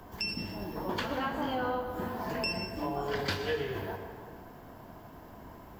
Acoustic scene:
crowded indoor